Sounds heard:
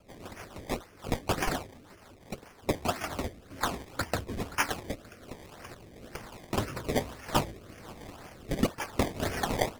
cutlery dishes, running water